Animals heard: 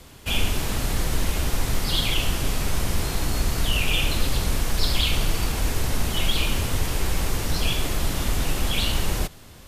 Red-eyed Vireo